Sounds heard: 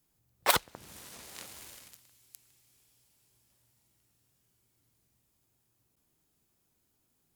fire